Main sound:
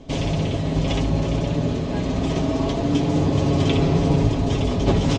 bus